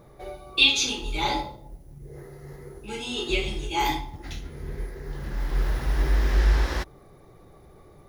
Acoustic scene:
elevator